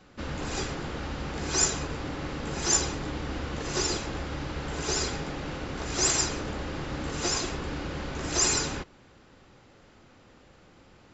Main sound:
slide rail